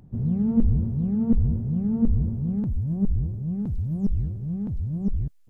filtered lo-frequency synth shot with simple stereo delay